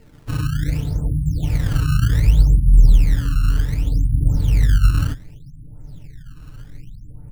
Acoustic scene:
bus